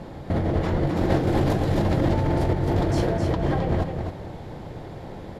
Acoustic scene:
elevator